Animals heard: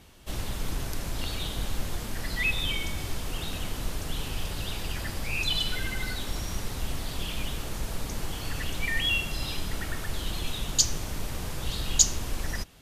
Dark-eyed Junco, Red-eyed Vireo, Unknown, Wood Thrush